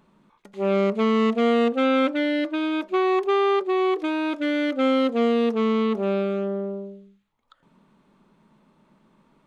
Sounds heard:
wind instrument and woodwind instrument, musical instrument, music